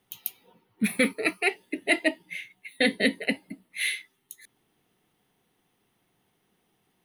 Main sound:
laughter